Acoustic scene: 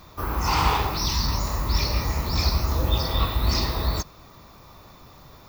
park